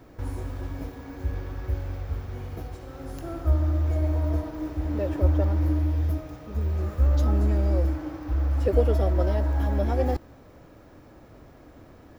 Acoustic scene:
car